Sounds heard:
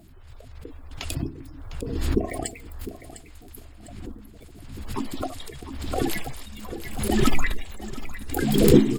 gurgling, water